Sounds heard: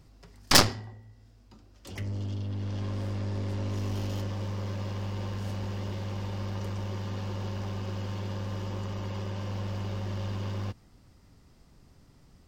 microwave